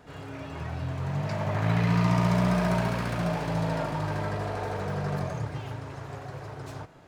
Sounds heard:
accelerating and revving and vroom, truck, motor vehicle (road), vehicle, engine